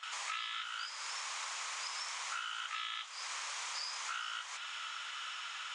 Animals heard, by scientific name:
Scinax perereca